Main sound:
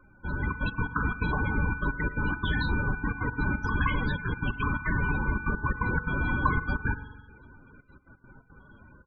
pump